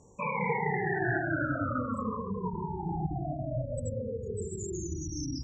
Coagula Science! 5 - Shutdown
Synthetic sound.
Made in Coagula.
shutdown, starwars, powerdown, ship, starship, fiction, motor, epic, sci-fi, star, scifi, startrek, down, science, engine, energy